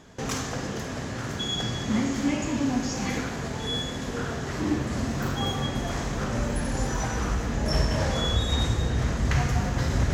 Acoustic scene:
subway station